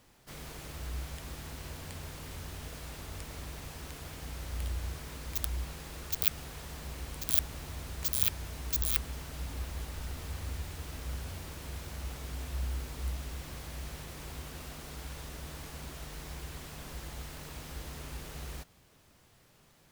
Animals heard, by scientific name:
Isophya kraussii